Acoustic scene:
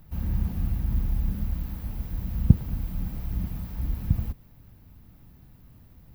residential area